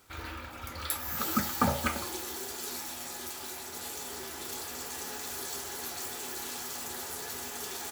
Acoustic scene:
restroom